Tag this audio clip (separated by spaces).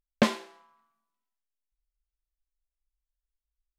13x3 drum fuzzy multi sample shure sm7b snare tama velocity